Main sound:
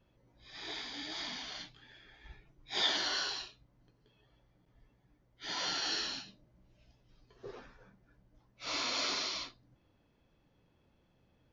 sniff